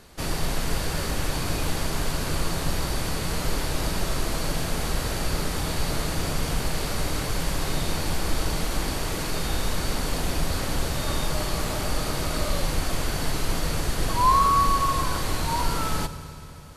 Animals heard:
Common Potoo